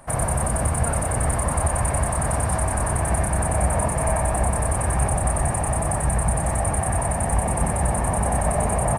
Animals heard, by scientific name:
Tettigonia viridissima